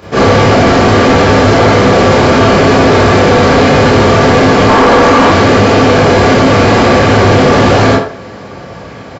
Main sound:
fan